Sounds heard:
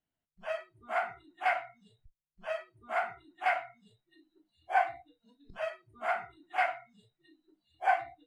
dog, domestic animals and pets, animal